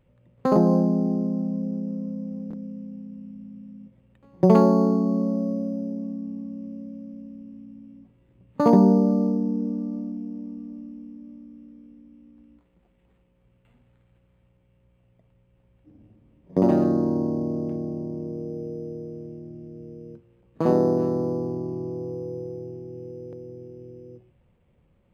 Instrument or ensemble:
electric guitar